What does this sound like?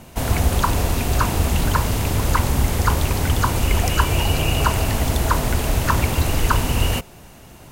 Griffey Park Stream and Birds (noisy)
This recording is a bit noisy because I recorded it at too low a level and the subsequent normalizing of the file brings in a lot of hiss. Besides that, this is another recording at Griffey Park with some sort of animal making a constant sort of clucking noise, birds in the background, one instance of a woodpecker (I think), and the gentle flowing of a brook off to the right. Recorded with my Sony MZ-N707 MD and Sony ECM-MS907 Mic.
nature, brook, ambience, birds